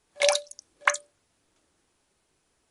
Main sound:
drip